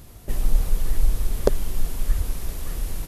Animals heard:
Erckel's Francolin